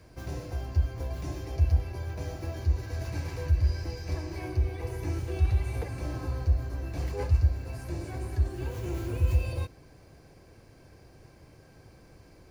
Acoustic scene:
car